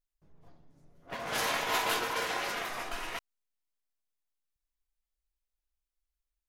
metal Chair
dragging, floor, chair